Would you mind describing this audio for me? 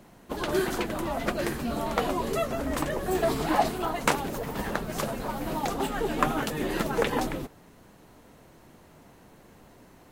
0177 Hongdae metro stairs
People in the stairs of the Hongdae metro station.
20120212